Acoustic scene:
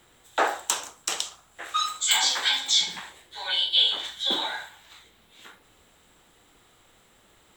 elevator